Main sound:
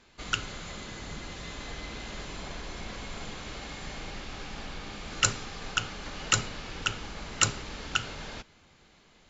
valve